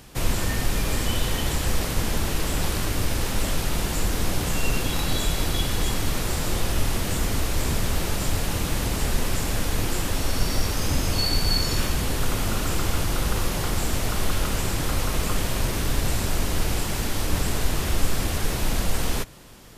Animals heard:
Black-throated Green Warbler, Hermit Thrush, Yellow-bellied Sapsucker